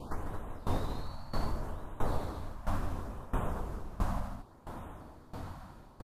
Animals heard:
Eastern Phoebe, Eastern Wood pewee, Red-eyed Vireo